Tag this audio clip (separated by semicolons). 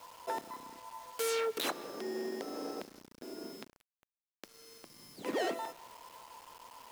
science-fiction; freestyle; experimental; sci-fi; minimal-music; synth; trip; synthesizer; analogue; analog; trippy; noise; psychedelic; beat; spacesynth; jam; arpeggiator; arpeggio; arp; space